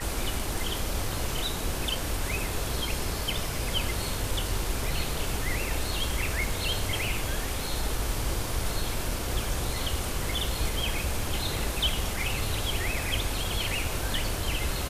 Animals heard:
Black-headed Grosbeak